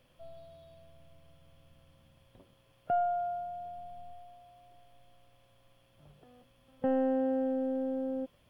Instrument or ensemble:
electric guitar